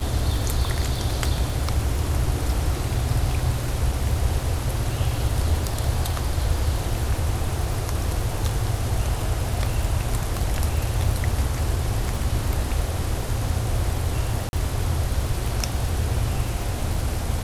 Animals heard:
Ovenbird